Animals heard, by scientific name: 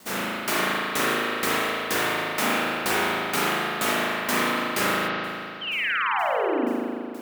Poecilimon pseudornatus